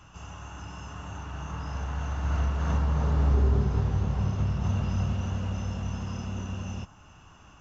I got into a small crawl space under a concrete road, which seemed to be an old sewage tunnel, and recorded the sound of a car driving overtop of me. It's a gentle rise and fall of a car engine. You can hear me let out my breath as the car drives away.